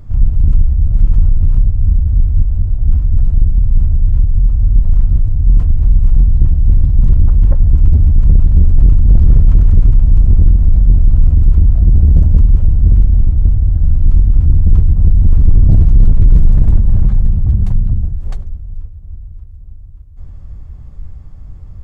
Interior sound of driving on bumpy road with braking
breaking, bumpy, car, country, driving, field, interior, road